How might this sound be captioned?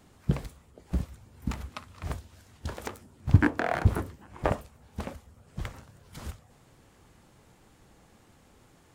FOLEY Footsteps Carpet 001
I recorded myself walking around the outer waiting area at my office. There are some very nice floorboard squeaks in here. Unfortunately, the environment isn't as quiet as I'd like; you can discern some traffic noise coming from outside the office building.
Recorded with: Sanken CS-1e, Fostex FR2Le
floorboard, footstep, squeak, creak, Carpet, shoes, rug, steps, walking, boots, foley